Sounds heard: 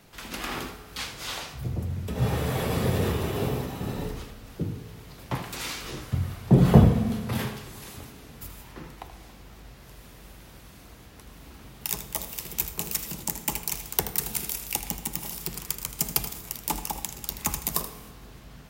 footsteps, keyboard typing